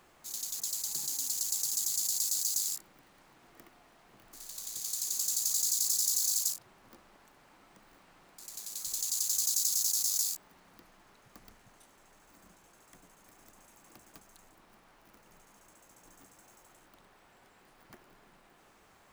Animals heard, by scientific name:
Chorthippus biguttulus